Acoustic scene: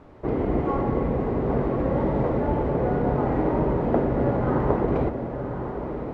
subway station